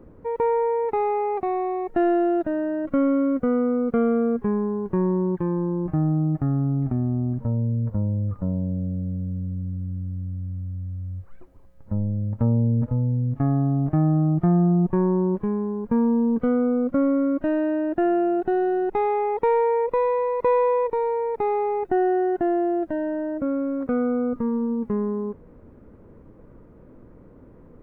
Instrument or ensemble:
electric guitar